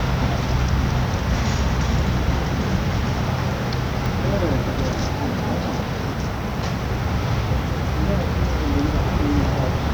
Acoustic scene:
residential area